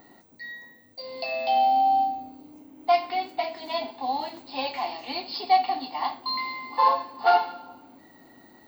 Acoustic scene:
kitchen